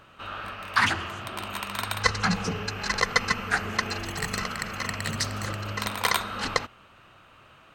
Forcefield destroyed loop
Heavily relying on granular synthesis and convolution
ambience, broken, destoryed, forcefield, loop, magic, spell